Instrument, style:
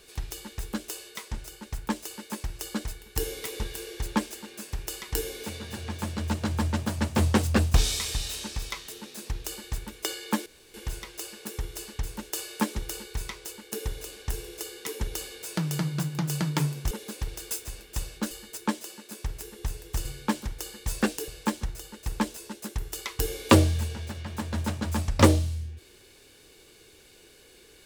drum kit, afrocuban